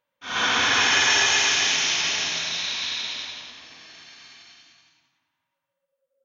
Alien Welding 3
Bzzt! Bzzt! Construction worker Zorbex welds away at a massive steel alloy beam. Yeah, that's pretty much it. If this describes your sound needs you've found the perfect sound! Made by paulstreching my voice.
weld, sci-fi, arc, construction, factory, welding, alien, metal, science-fiction, welder, spark, zap, industrial